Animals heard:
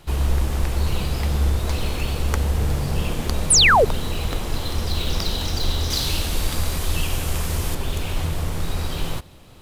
Eastern Wood pewee, Hermit Thrush, Ovenbird, Red-eyed Vireo